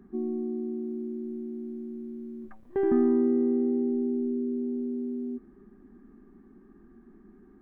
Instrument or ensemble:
electric guitar